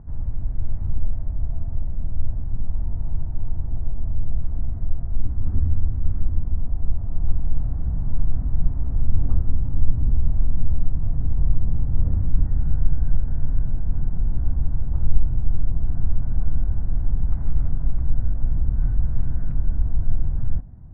On The Train
Here are a few moments of a train journey I did the other day. It was
recorded on a train from Stuttgart to Frankfurt in Germany.